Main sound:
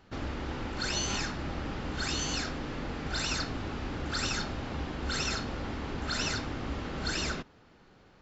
slide rail